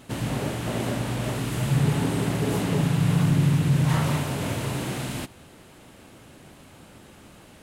The sounds of a self-service car wash.
field, nature, industrial, recording, water